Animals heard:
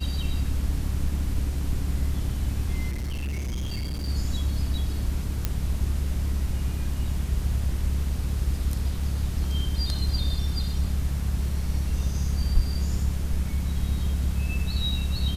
Black-throated Green Warbler, Hermit Thrush, Ovenbird